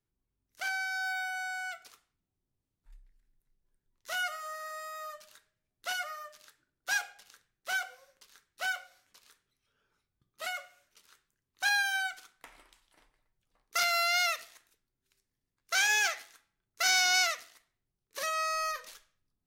spanish party noisemaker
A whistle made of paper that unrolls when you blow and then it rolls back in. It is used in parties. In Spain we call it "matasuegras" (literally, "mother-in-law killing device"). Recorded with a RODE NT-USB
blower, party